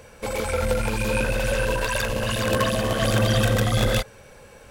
This was a big four oscillator, four filters four enevelope, four amplifiers, eight lfos, two distortion modules, two balance modulating two -> one mixers. In other words a big moduler synth patch. What you hear is just middle c neing played. I could run this thing for minutes without it ever repeating due to lfo modulating lfo, and multiple inputs for control voltages on the filters frequency cutoff.